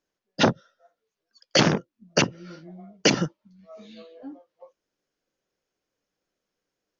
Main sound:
cough